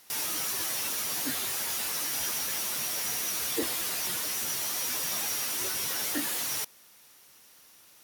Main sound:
sigh